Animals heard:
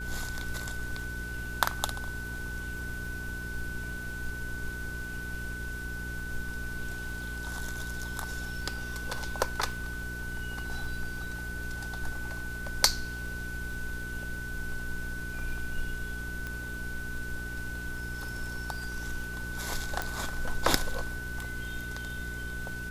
Black-throated Green Warbler, Hermit Thrush